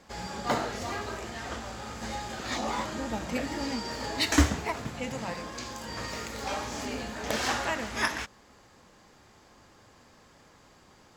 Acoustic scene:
cafe